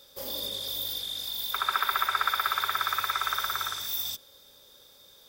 scary night ambience
ambience, night, scary